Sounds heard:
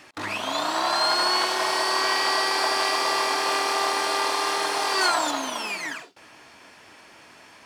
domestic sounds and home sounds